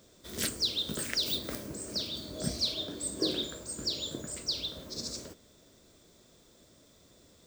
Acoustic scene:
park